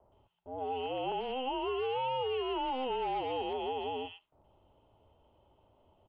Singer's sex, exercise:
male, scales